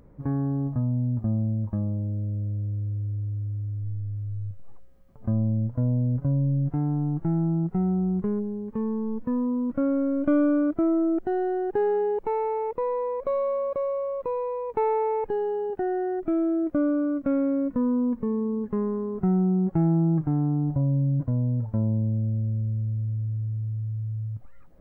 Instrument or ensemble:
electric guitar